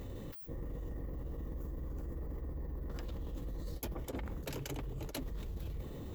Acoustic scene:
car